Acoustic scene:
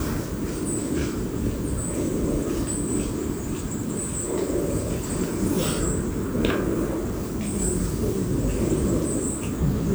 park